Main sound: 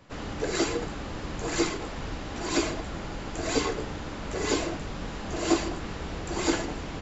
slide rail